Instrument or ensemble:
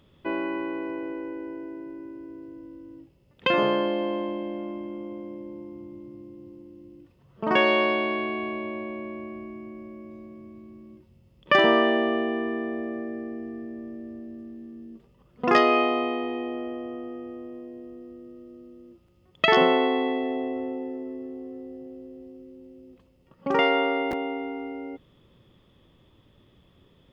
electric guitar